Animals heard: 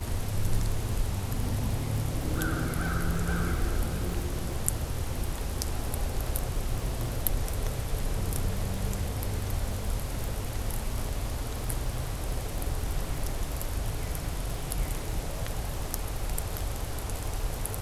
American Crow